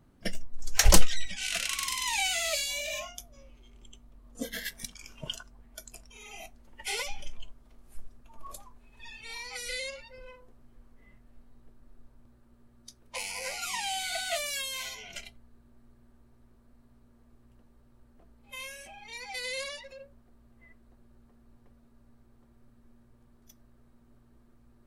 MyFreeSqueakyDoor NathanTarantla
My recording of a creaky door in my house before I put some oil on the hinge I've used in my audiobooks and productions. Enjoy!
squeaking, door, creak, squeaky, squeak, creaking, hinge, creaky, hinges, wood